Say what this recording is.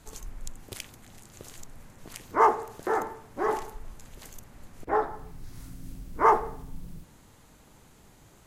Soundwalk Soundscape
dog, field, recording, scape, sound, walk